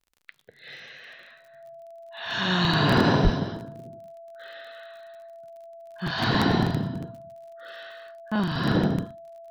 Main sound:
sigh